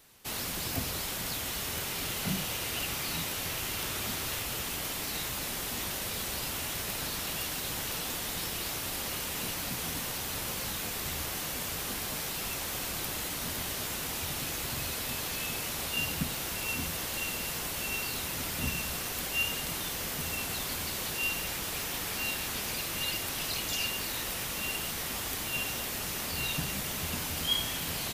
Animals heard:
White-browed Robin-Chat